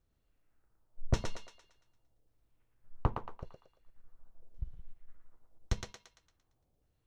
basketball ext dribble bounce hard surface
bounce, dribble